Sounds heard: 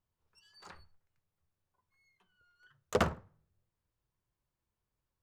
squeak